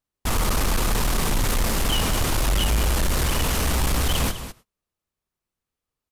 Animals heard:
American Robin